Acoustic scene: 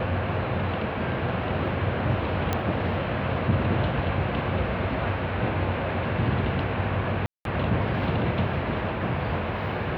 bus